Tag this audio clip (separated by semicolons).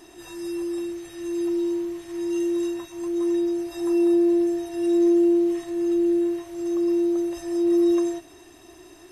domestic-sounds; field-recording; instrument; tibetan-bowl; vibration